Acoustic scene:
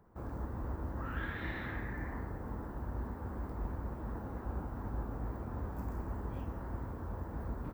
park